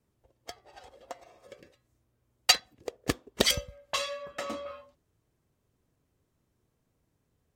tin can top falling on ground